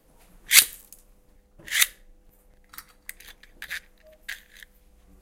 Sounds from objects that are beloved to the participant pupils at the Primary School of Gualtar, Portugal. The source of the sounds has to be guessed.